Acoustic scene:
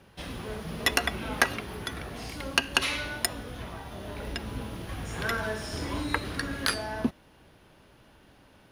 restaurant